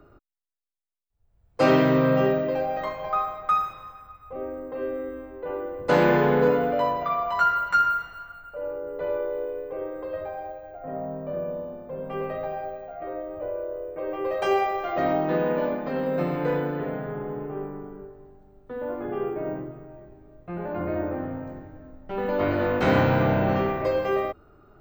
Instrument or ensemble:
solo piano